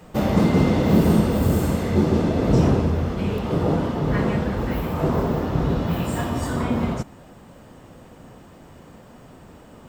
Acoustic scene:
subway station